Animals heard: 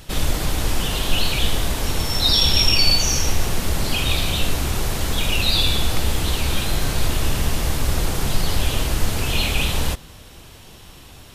Black-throated Green Warbler, Blue-headed Vireo, Red-eyed Vireo